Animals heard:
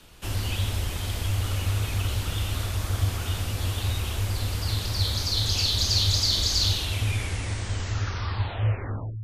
American Crow, Ovenbird, Red-eyed Vireo, Scarlet Tanager